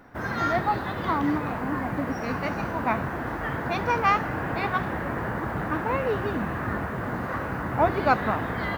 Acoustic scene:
residential area